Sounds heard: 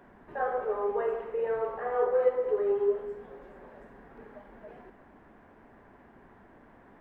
speech, human voice